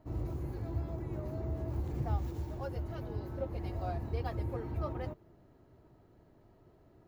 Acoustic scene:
car